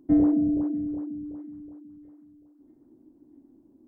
MACHADO JOANNA 2018 2019 GONG
I generated two risset drum track with different frequence decay and amplitude. I add a pluck radial effect. On the first track i add a strong reverberation effect to change all the song. I accelerated the second track. And then i create a gong noise ringtone